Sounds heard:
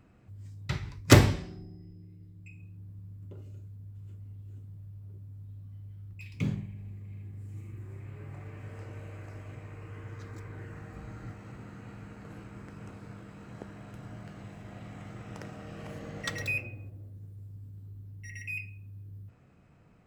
microwave